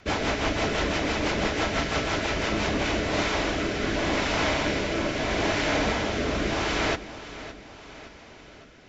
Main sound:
fan